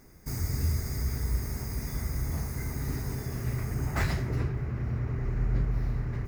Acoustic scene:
bus